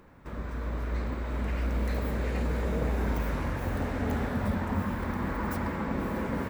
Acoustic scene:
residential area